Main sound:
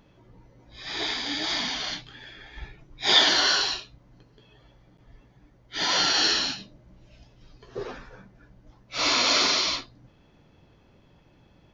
sniff